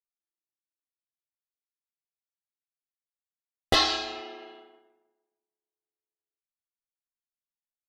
Metal Bowl Smack and Drag
Struck a metal bowl and dragged a knife along the edge and inside going in circles around a Zoom ZH1. Denoised with iZotope RX.
knife, Metal, percussion, shred, splash